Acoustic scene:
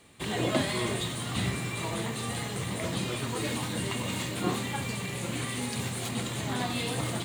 crowded indoor